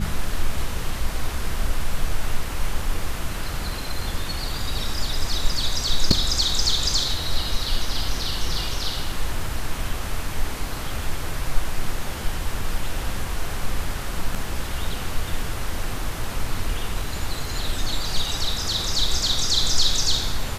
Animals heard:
Blackburnian Warbler, Ovenbird, Red-eyed Vireo, Winter Wren